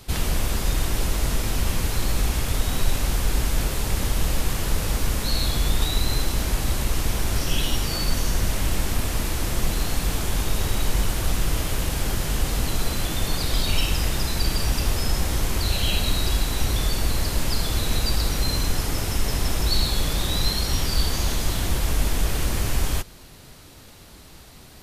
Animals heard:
Black-throated Green Warbler, Eastern Wood pewee, Red-eyed Vireo, Winter Wren